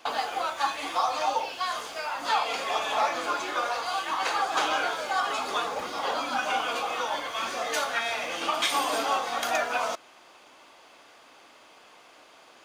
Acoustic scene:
restaurant